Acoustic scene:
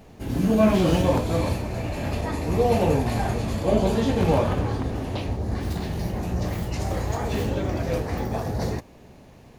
crowded indoor